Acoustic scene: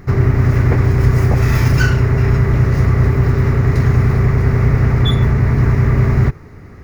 bus